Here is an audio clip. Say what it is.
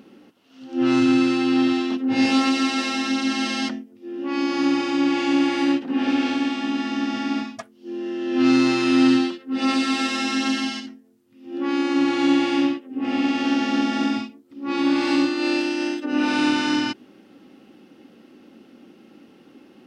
This is a very old, out of tune accordian (the tuning wavers way off key on the main notes as it plays). It might be useful for messing around with to create undertones for a horror or mystery with a rise-fall pattern.
I recorded it on an Se X1 large condenser mic.